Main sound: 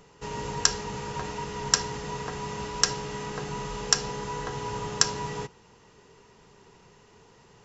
valve